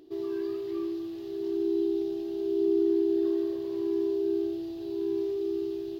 Serene Crystal Singing Bowls
Stereo recording of a crystal bowl session I had given in a park with a few birds chiming in here and there.